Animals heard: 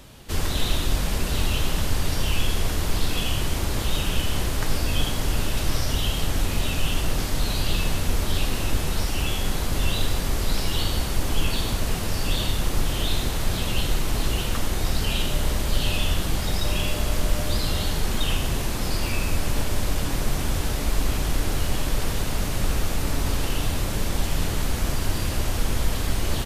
Red-eyed Vireo